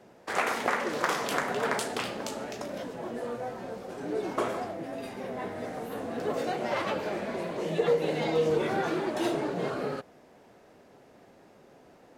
Wedding Cutting the Cake Utensils on Glasses
This was recorded at a wedding and celebration party afterward. Utensils hitting on glass and the cheer. Several hundred people talking in a very large room. The one is of with the cutting of the cake. It should be random enough to be used for most any situation where one needs ambient crowd noise. This was recorded directly from the on board mic of a full hd camera that uses Acvhd. What you are listening to was rendered off at 48hz and 16 bits.
talking, crowd, people, noise